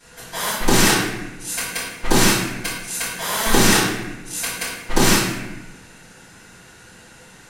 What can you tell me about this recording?
Rhythmic Drum loop using sounds from a Polaroid camera,vinyl scratches and New Era 808 VST. 84BPM , no Kick. Have fun!
84, BPM, Drum, Loop